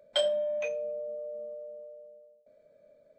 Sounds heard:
doorbell, door, domestic sounds and home sounds, alarm